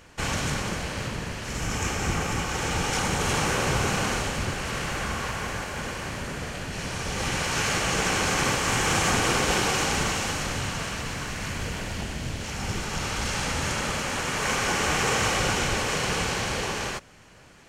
Small ocean waves breaking at the coast of Sant Adria de Besos Catalunya
field-recording, Camera-Sony-HXR-NX5